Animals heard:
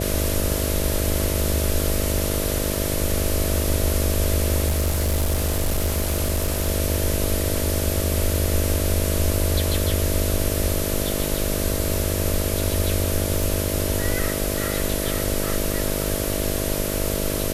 Erckel's Francolin, House Finch